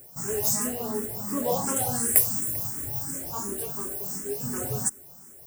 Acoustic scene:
cafe